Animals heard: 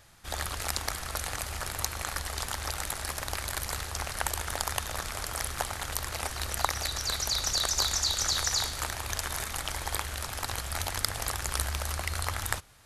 Ovenbird